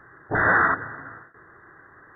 This is sort of a noisy sound found on one of my old tapes so I am not exactly sure of the source.